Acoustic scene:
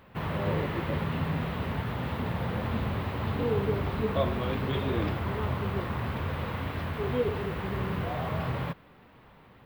residential area